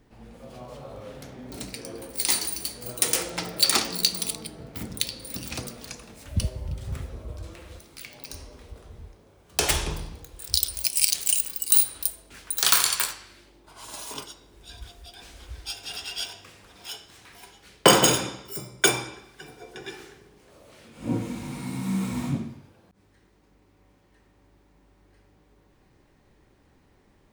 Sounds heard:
cutlery dishes, door open close, keychain